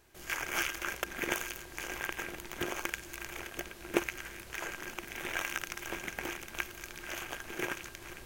A quick walking sound I made for my game using a wrapper and a Turtle Beach headset.